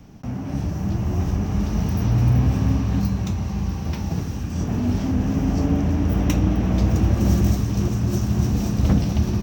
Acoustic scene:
bus